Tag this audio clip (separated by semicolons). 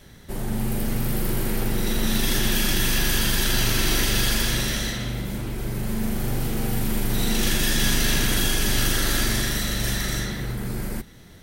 industrial; sound-effect